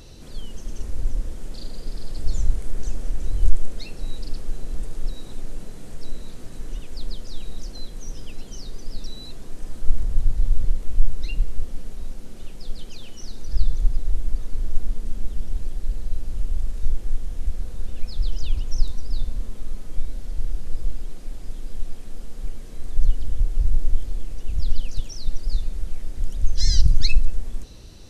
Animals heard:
Hawaii Amakihi, House Finch, Warbling White-eye